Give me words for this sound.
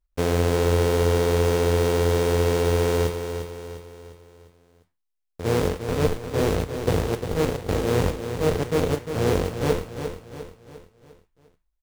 Energy Sword
Laser, Sword, Energy-sword, Electricity, Sci-Fi, Lightsaber, Beam